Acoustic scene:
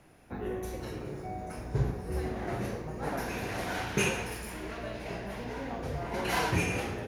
cafe